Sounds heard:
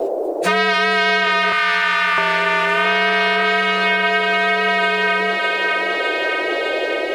trumpet, brass instrument, musical instrument, music